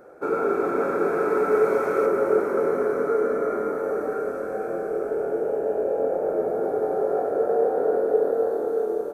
Drone 2 [thunder tube]
This deep, roaring drone clip was modified from a thunder-tube instrument.
deep, thunder